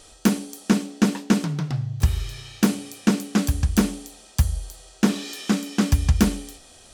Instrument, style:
drum kit, rock